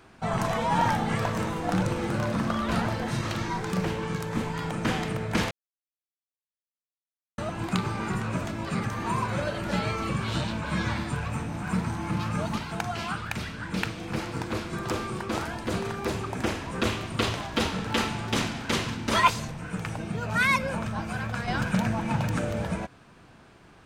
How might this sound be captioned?
Praça do Jardim Grande
Longitude: - 38.96527112
Latitude: - 12.60248032
Elevação: 8 m
Local: Jardim Grande
Bairro: Centro
Data: 10\06\16
Hora: 10:10
Descrição: Crianças dançando no jardim musica indiana
Gravador: Sony D50
Tags (palavras-chave): Cachoeira Jardim Grande Crianças dançando
Duração: 02:00
Autor: Gilmário e Wesley